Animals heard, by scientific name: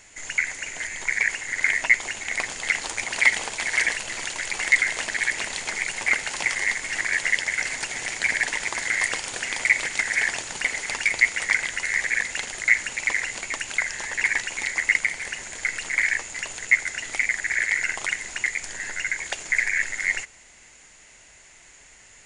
Leptodactylus podicipinus, Pithecopus azureus